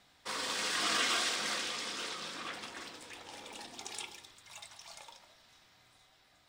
pull the water at home